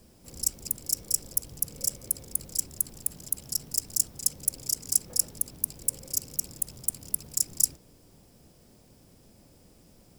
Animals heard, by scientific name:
Gryllus bimaculatus